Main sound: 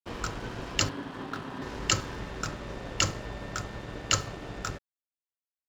valve